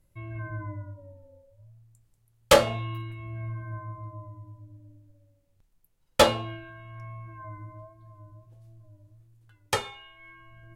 Bell Water Doppler
Hit a pot and put it in water, tone is shifting
ping, swipe, bong, bell-set, water, impact, bell-tone, tone, shift, hit, dong, bell, ding, ring, doppler